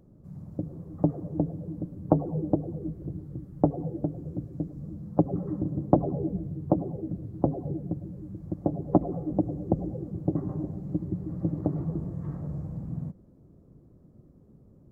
GGB A0221 suspender NE17SW
Contact mic recording of the Golden Gate Bridge in San Francisco, CA, USA at the northeast approach, suspender #17. Recorded October 18, 2009 using a Sony PCM-D50 recorder with Schertler DYN-E-SET wired mic.
Sony-PCM-D50, DYN-E-SET, bridge, wikiGong, field-recording, Schertler, steel, metal, Golden-Gate-Bridge, contact-mic, contact, microphone, contact-microphone, cable